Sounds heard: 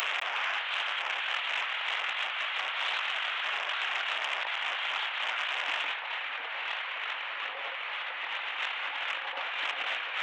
cutlery dishes, keychain